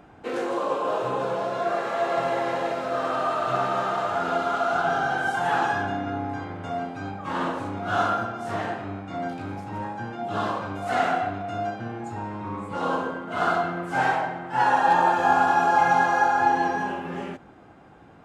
A live recording of a 100+ choir in rehearsal. Recorded using a matched pair of Rode NT5 for the left & right with an additional AKG c451 for the centre. The idea of this recording was to capture the way a choirs sound fills a room.
Some minor addtional EQ has been used in the 35Khz range boosting by 1db to give the performance a little oompf.